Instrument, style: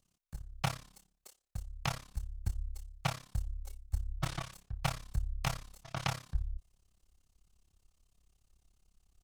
drum kit, rock